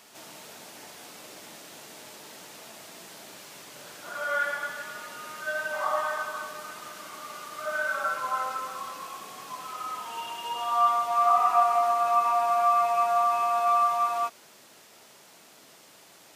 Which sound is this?
Low quality field recording of morning prayer heard while in my hotel room in Istanbul.